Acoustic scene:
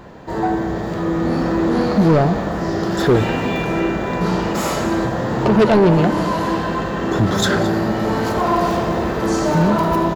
cafe